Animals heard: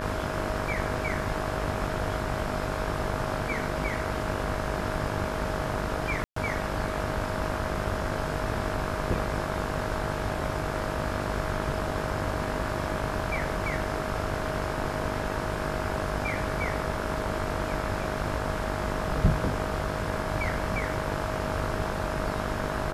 Black-chested Jay